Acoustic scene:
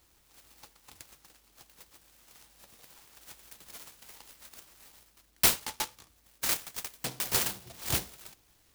kitchen